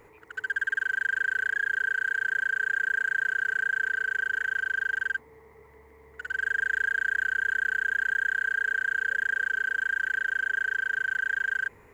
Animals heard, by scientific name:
Gryllotalpa gryllotalpa